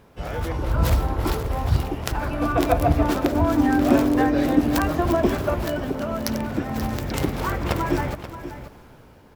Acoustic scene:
residential area